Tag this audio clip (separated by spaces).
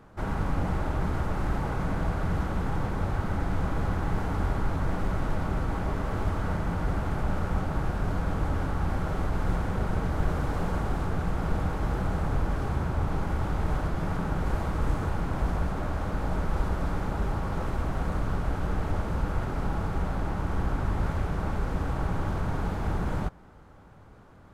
car drive driving engine motor road van vehicle volkswagen wind